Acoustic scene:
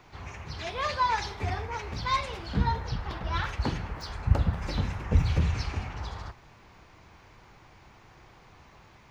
park